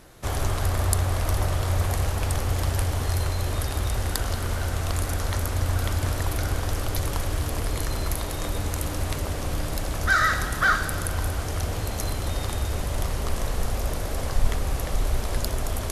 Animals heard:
American Crow, Black-capped Chickadee